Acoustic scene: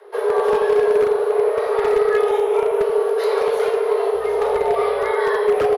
cafe